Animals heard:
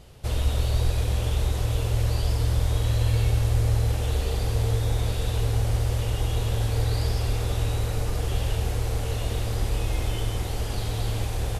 American Robin, Eastern Wood-Pewee, Wood Thrush